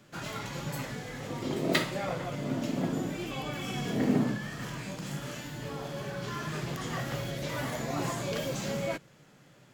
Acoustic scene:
restaurant